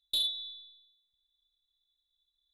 Techno/industrial drum sample, created with psindustrializer (physical modeling drum synth) in 2003.
drum, industrial, metal, percussion, synthetic